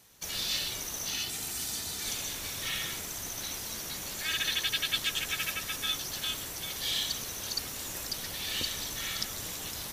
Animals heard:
Egyptian Goose